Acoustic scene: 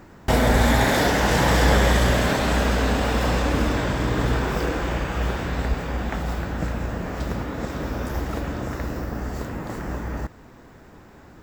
street